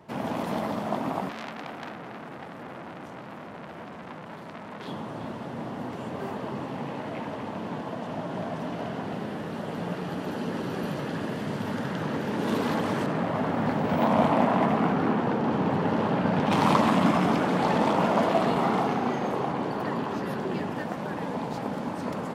the sound of Kreschatik Street in Kiev, a stretch of which is cobbled, recorded with an iPhone4